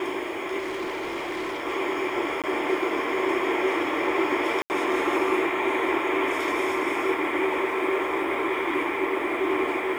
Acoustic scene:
car